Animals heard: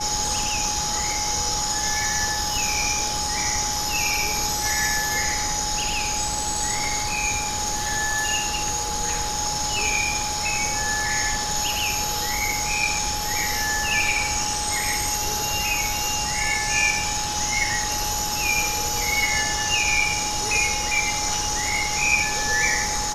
Amazonian Motmot, Gray-fronted Dove, Hauxwell's Thrush, unidentified bird